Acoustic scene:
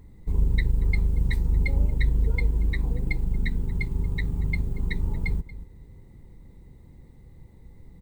car